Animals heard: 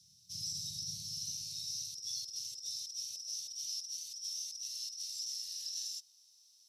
Cinereous Tinamou, Cobalt-winged Parakeet, Piratic Flycatcher, unidentified bird